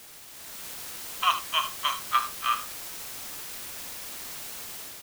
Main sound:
laughter